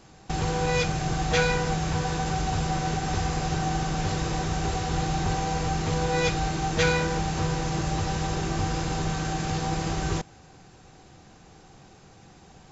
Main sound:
slide rail